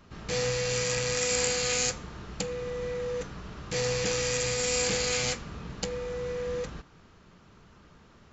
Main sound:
slide rail